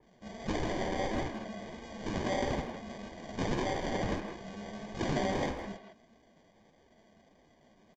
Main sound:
slide rail